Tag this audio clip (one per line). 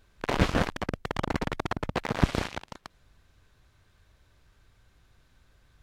noise
glitch